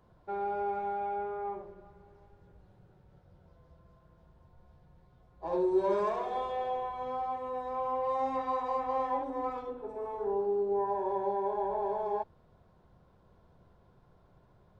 Call to Prayer recorded outside Jumeirah Mosque, Dubai. January 2012